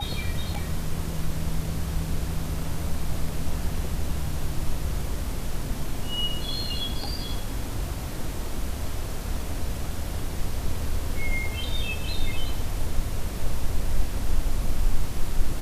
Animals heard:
Hermit Thrush